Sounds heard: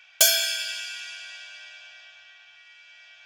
hi-hat, cymbal, percussion, musical instrument, music